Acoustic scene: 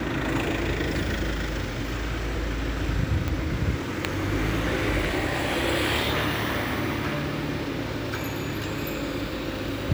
residential area